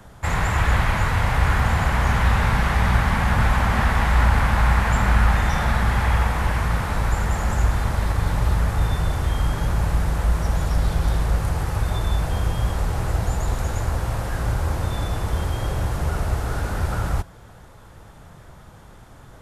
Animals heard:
Black-capped Chickadee